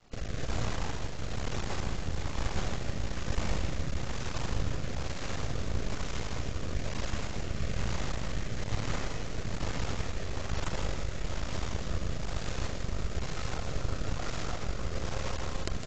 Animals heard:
Canada Goose